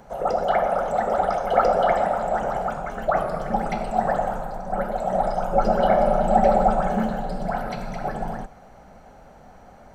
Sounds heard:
liquid